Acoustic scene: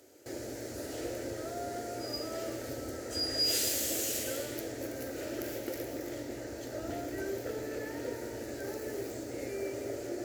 street